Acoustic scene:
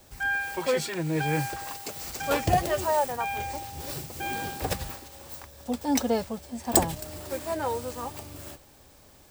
car